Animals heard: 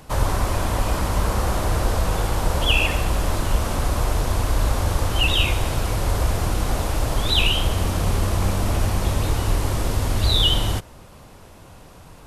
Yellow-throated Vireo